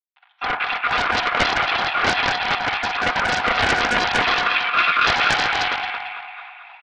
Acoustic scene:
car